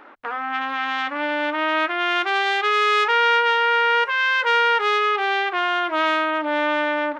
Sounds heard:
trumpet, brass instrument, musical instrument, music